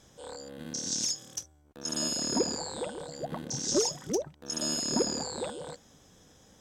Glitch-like building loop with water and bubble elements.